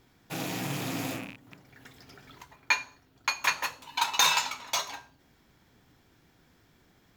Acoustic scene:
kitchen